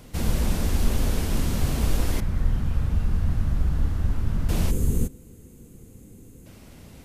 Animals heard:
Swainson's Thrush